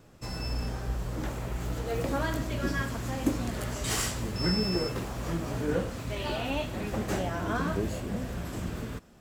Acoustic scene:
restaurant